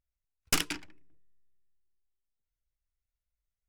old bakelite telephone hang up handset
The sound of an old bakelite telephone, the handset is hanged up.
Recorded with the Fostex FR2-LE recorder and the Rode NTG-3 microphone.
bakelite, fostex, fr2-le, handset, hang, ntg3, old, phone, receiver, rode, telephone, up